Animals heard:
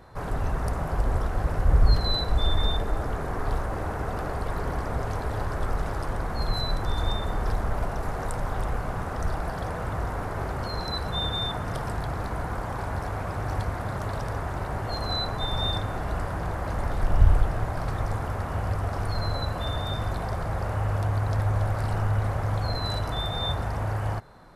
Black-capped Chickadee